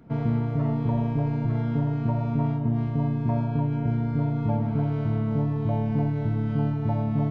Extract of "Sweetness dark" Ambience track.
Synths:Ableton live,kontakt,Silenth1,Radium.